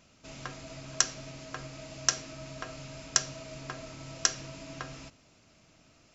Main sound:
valve